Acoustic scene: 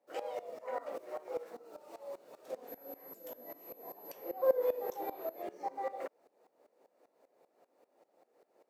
crowded indoor